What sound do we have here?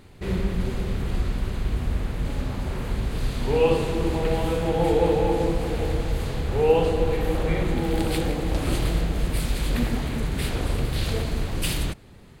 08-kiev-church-priest-blessing
Inside an orthodox church in kiev, we can hear hushed voices and a priest blessing people.
blessing, church, field-recording, kiev, orthodox, priest